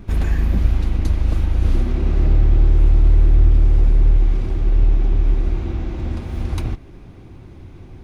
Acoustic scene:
car